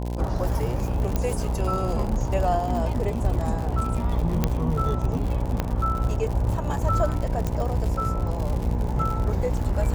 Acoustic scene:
car